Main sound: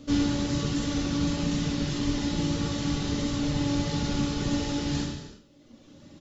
fan